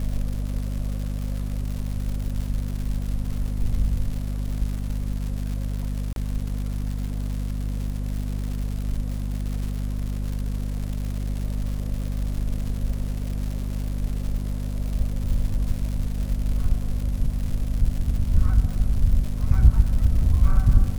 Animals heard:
Canada Goose